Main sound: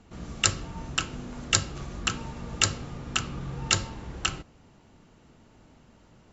valve